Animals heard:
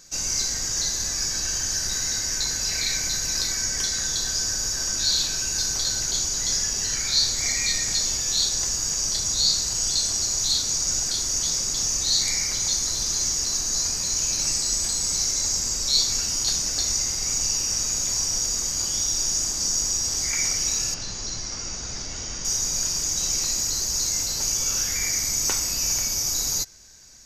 Black-faced Antthrush, Buff-throated Woodcreeper, Hauxwell's Thrush, unidentified bird